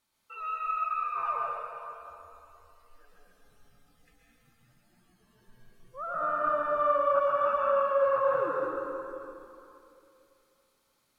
screaming into a pillow. I didn't want anyone to think I was actually in trouble XD